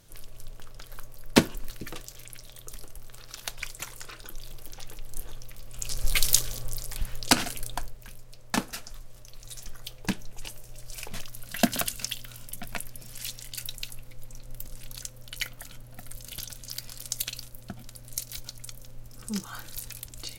handling raw chicken1
Separating a whole chicken
chicken, juicy, meat, raw, sloshing, squishing